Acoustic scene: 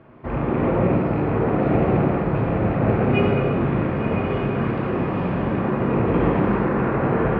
street